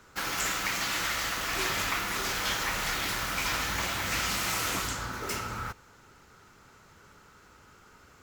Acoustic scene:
restroom